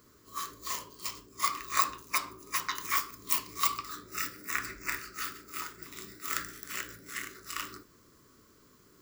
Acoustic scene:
restroom